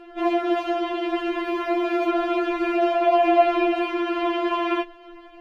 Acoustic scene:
subway station